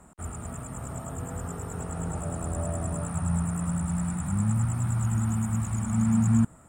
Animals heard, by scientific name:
Gryllodes sigillatus